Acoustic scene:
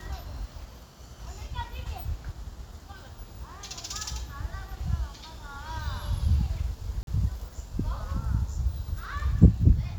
park